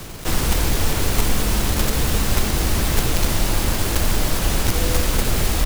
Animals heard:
Mourning Dove